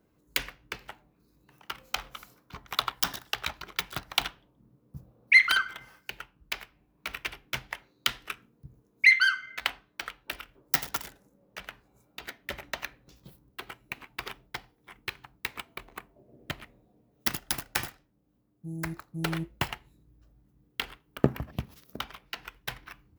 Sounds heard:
keyboard typing, phone ringing